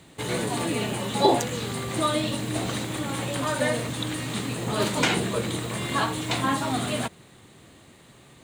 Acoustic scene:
crowded indoor